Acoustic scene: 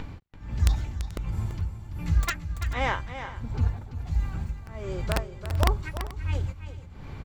car